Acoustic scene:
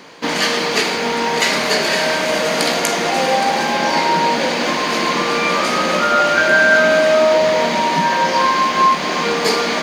cafe